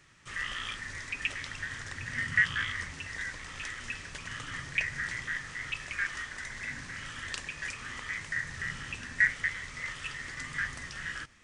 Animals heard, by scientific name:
Boana bischoffi, Scinax perereca, Sphaenorhynchus surdus